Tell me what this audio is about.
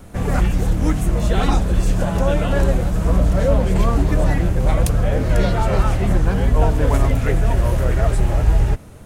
Festival Crowd 04
Festival Crowd LOOP 2/2. Recorded at the O2 Wireless Festival in Leeds
2006. Recorded with the Microtrack 2496 recorder.